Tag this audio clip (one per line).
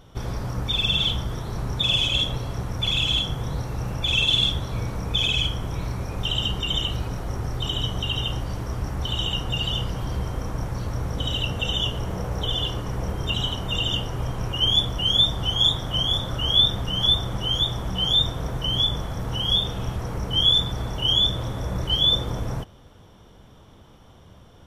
bird
burbank
field-recording
nature
singing